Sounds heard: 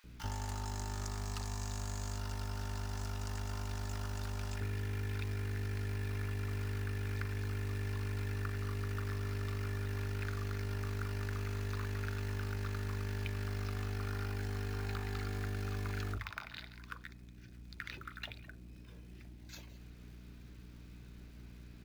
coffee machine